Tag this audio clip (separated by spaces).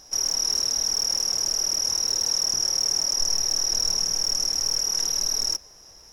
afternoon atmosphere BG brazilian cricket film FX light movie sunny Tascam-HD-P2 wind